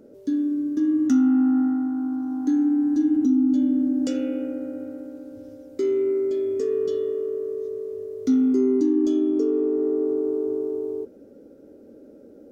A recording of my Hapi drum